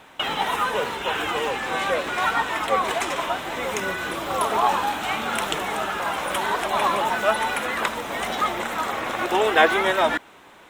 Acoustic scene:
park